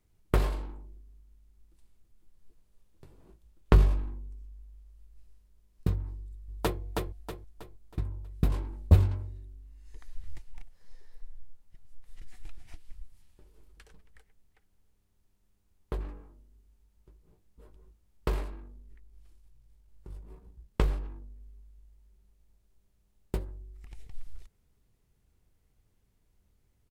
Desktop thump
One take of an old desktop getting slammed by a human fist and creating a short vibration.
desktop, hit